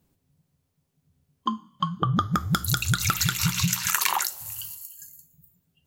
Pouring whiskey from full bottle to whiskey glass